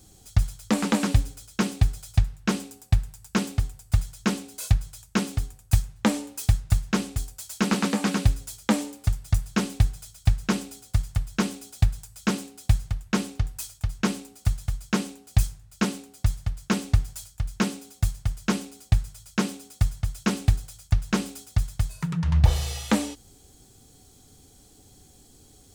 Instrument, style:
drum kit, rock